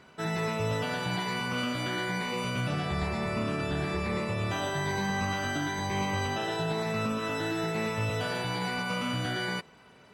Happy Loop #3
A happy loop made in FL Studio.
2021.
arpeggio, bass, beat, chord, church, electronic, happy, inspired, loop, music, notes, organ, pipe, reverb, synth, synthesizer